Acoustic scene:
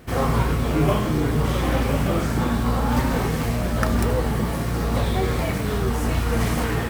cafe